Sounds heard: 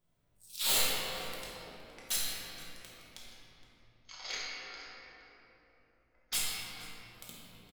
packing tape and duct tape, tearing, domestic sounds and home sounds